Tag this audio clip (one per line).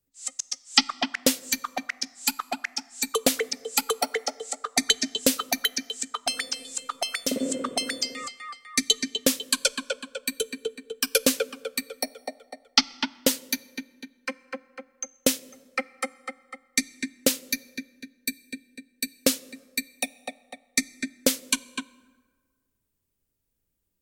digital
dub
dubstep
echo
loop
minimal
modular
pan
panning
reggae
synth
synthesizer